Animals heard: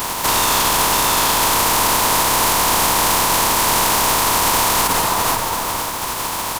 American Crow, Blue Jay